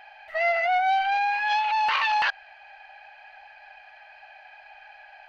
Flowers Like to Scream 18
vocal, stupid, not-art, noise, screaming, yelling, psycho, very-embarrassing-recordings